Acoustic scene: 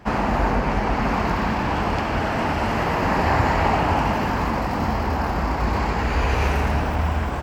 street